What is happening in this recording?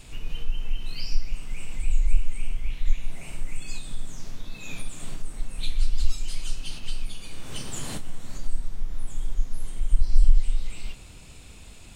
Field recording taken a little after dawn in Costa Rica. Within the first 30 minutes the jungle sounds go from cacophonous to general life sounds; this is from the latter time.